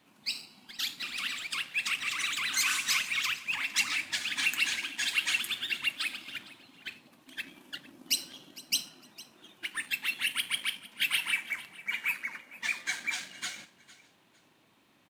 A sound of bird tweets and chirps.
Bird, Chirp, Tweet